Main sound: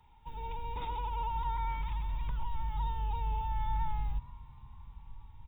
mosquito